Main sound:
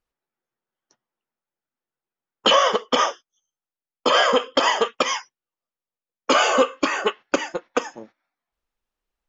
cough